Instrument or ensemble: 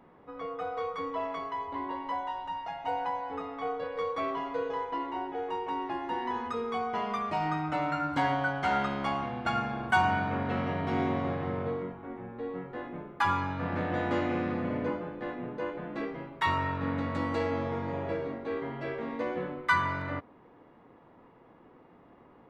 solo piano